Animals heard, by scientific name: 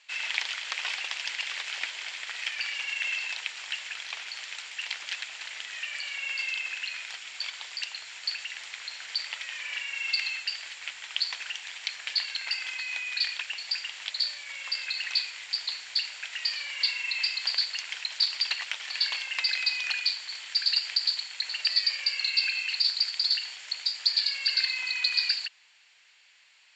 Dendropsophus nanus, Leptodactylus podicipinus, Physalaemus albonotatus